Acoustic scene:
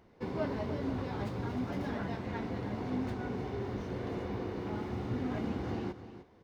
subway